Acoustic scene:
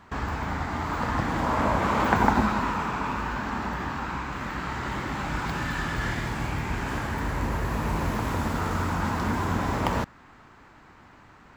street